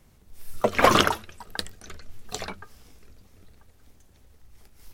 plastic gas container holding liquid slosh and put down on counter thud
container, down, counter, slosh, liquid, gas, holding, thud, plastic, put